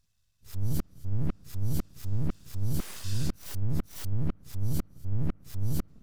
Electronic rock - Red-ox P4 Rhythm drum 01.Mixed, compressed & limited.